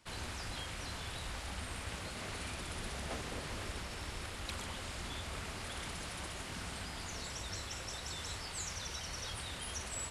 Forest and Waterfall Ambience
* Mix : 7 different sound FX
2 line forest and birds sound + 2 line waterfall sound + 1 line river sound + 1 line wind sound + 1 line jingle and water drop sound
* Record: Zoom H4N Pro, Steinberg UR22, Blue Spark, iPad 2
* Plugin: 30 Bond EQ + FabFilter Pro R + FabFilter L
amb, ambiance, ambience, ambient, atmos, atmosphere, background, fx, general-noise, nature, soundscape, water, white-noise, wind